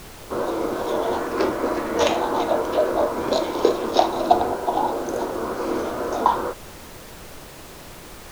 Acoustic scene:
restroom